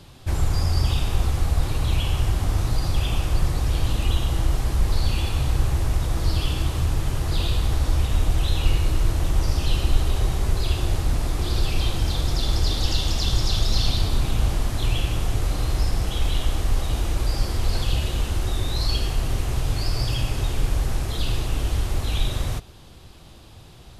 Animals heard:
Eastern Wood-Pewee, Ovenbird, Red-eyed Vireo